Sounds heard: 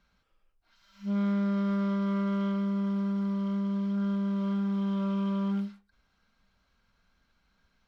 wind instrument and woodwind instrument, musical instrument, music